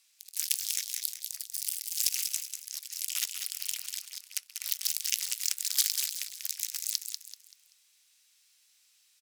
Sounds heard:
crumpling and crinkling